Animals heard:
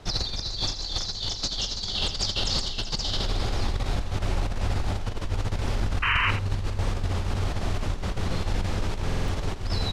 Black-throated Blue Warbler, Chestnut-sided Warbler, Eastern Wood pewee, Hermit Thrush, Ovenbird